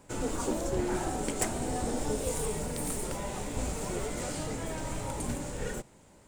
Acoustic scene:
crowded indoor